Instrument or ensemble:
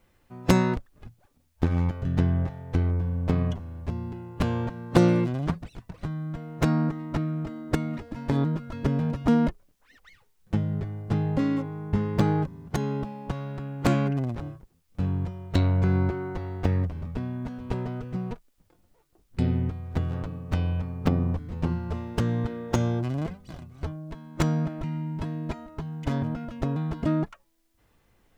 acoustic guitar